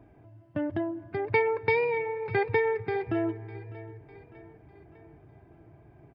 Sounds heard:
electric guitar, guitar, plucked string instrument, musical instrument, music